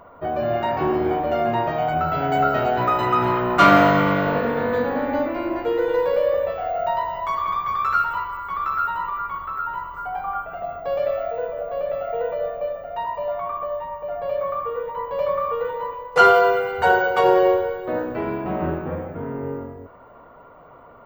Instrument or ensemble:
solo piano